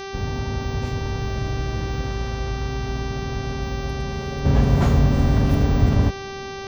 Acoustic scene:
bus